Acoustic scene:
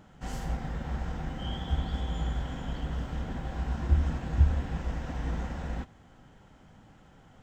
residential area